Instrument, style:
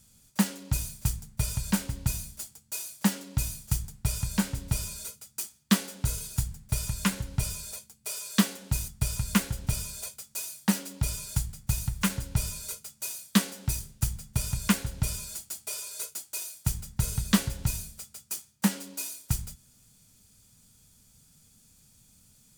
drum kit, hiphop